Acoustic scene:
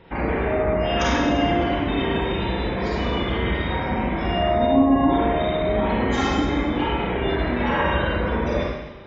cafe